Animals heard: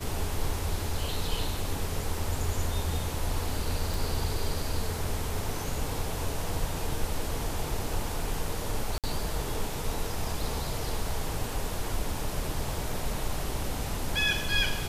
Black-capped Chickadee, Blue Jay, Chestnut-sided Warbler, Eastern Wood pewee, Mourning Warbler, Pine Warbler